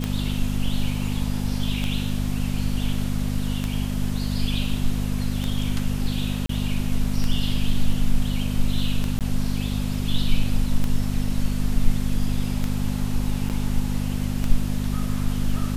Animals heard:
American Crow, Red-eyed Vireo